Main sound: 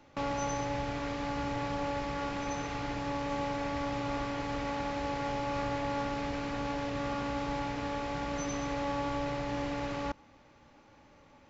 fan